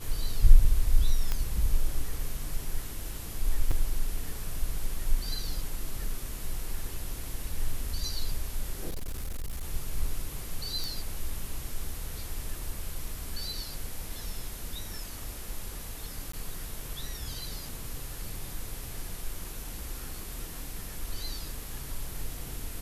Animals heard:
Erckel's Francolin, Hawaii Amakihi